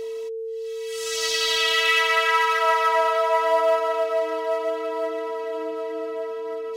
Just some cool short synth pads free for your mashing